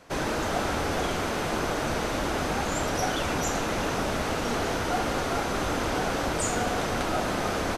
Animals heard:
Buff-throated Saltator